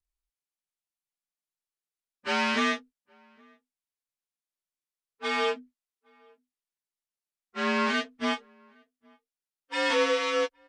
14 saxes bL
Modern Roots Reggae 14 090 Bmin A Samples
14, Reggae, Samples